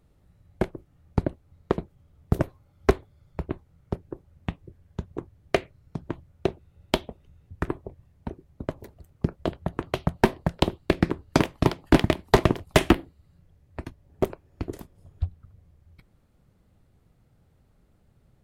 Foot Steps
Walked on the ground with a boot that has a metal zipper you can kind of hear. Recorded with my ZOOM H2N.
footstep, step, walk